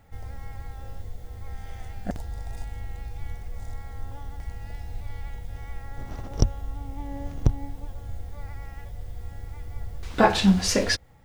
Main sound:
mosquito